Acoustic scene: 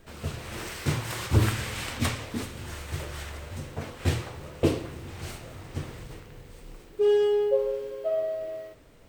elevator